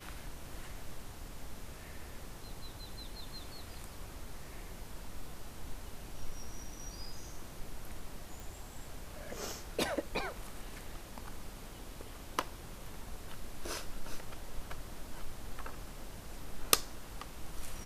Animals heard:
Black-throated Green Warbler, Yellow-rumped Warbler